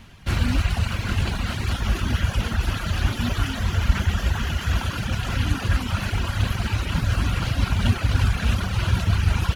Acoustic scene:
park